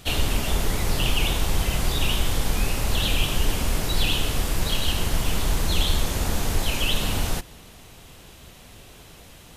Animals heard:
Red-eyed Vireo